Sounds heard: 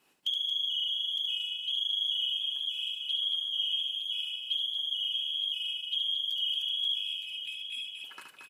alarm